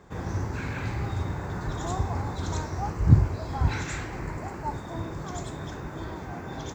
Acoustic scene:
park